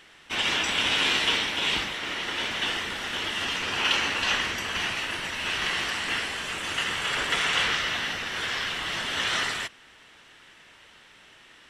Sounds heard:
truck, motor vehicle (road), vehicle